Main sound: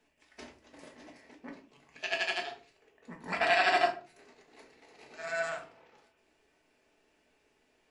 sheep or goat bleat